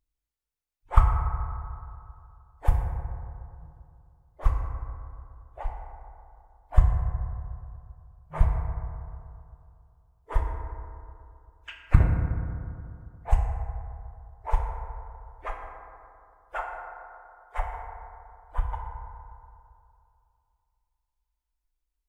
Just some basic swishes that I made with a fresh apple tree branch.